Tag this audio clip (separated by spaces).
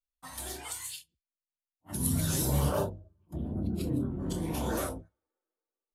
robotic alien monster robot